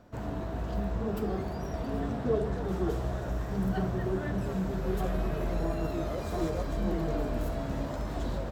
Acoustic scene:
street